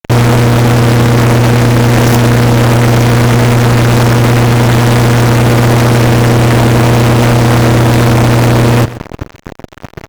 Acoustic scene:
kitchen